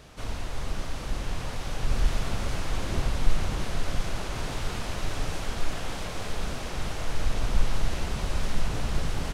Þingvellir waterfall mellow 1
sound of waterfall in Þingvellir, iceland
iceland, ingvellir, waterfall